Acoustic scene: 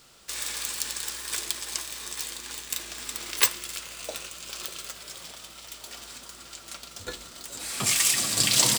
kitchen